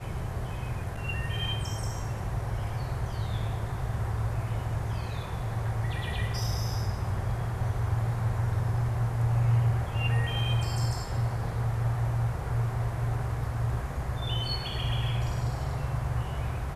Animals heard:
American Robin, Red-winged Blackbird, Wood Thrush